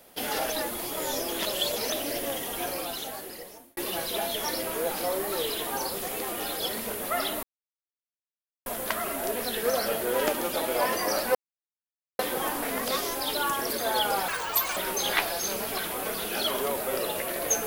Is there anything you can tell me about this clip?
Mercado :: Market
Mercado semanal en una calle del pueblo, conversaciones de personas, fondo de pájaros.
Weekly market in a village street, conversations of people, birds background.
Grabado/recorded
ZOOM H2 + SENNHEISER MKE 400
La-Adrada, market, mercado, people, Spain, talking, urban-life, urbano